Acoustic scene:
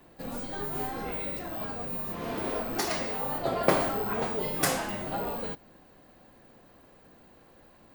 cafe